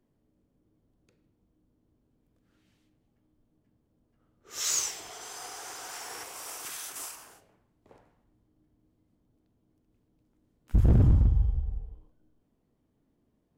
Breathe In, Blow Out
I inhale slowly and exhale against a microphone.
breathing, MTC500-M002-s13